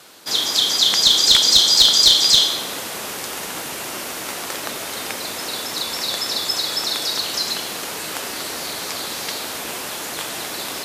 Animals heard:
Ovenbird